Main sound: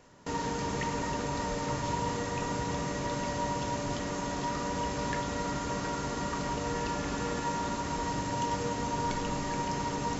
pump